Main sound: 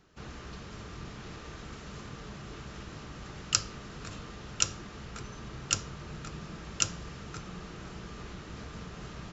valve